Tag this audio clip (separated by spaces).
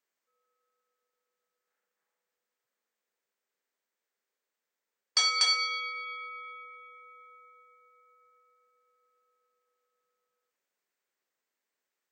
bell box boxing ding effect fight game intros percussion sfx signal sound sound-design sound-effect sport